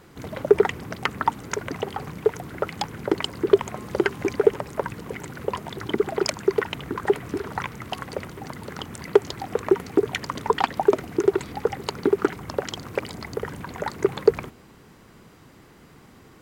WATRMisc glacier melting and trickling through some rocks TK SASSMKH8020
Ice melting and trickling through some rocks at the edge of a glacier. At the end there is some rockfall happening in the distance.
Microphones: Sennheiser MKH 8020 in SASS
Recorder: Zaxcom Maxx